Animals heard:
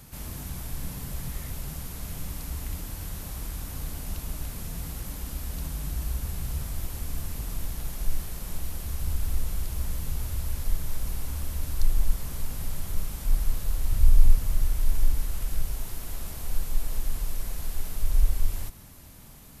Clark's Nutcracker